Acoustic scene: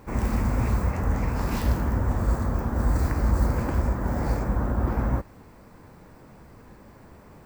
park